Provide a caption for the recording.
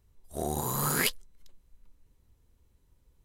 NPX Throat Gathering Spit
breath, Inhale, male, man, mouth, Nasal, tascam, unprocessed, voice